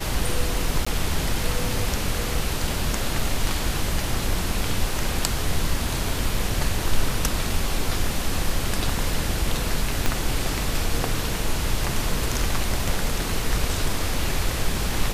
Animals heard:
Mourning Dove